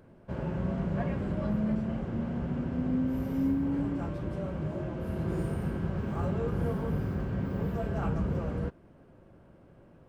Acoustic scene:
subway